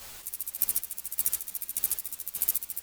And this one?
A fast ticking sound made from some sort of clockwork mechanism running at full speed. Sounds almost similar to "Fast Ticking Slowing Down" (one of my other sounds) but a lot faster and not slowing down as much
clock, wind-up, clockwork, industrial, old, fast, ticking, time